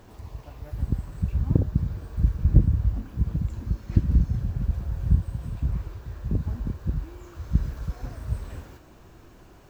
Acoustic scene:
park